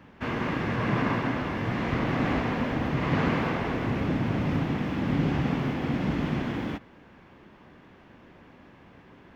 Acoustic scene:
subway station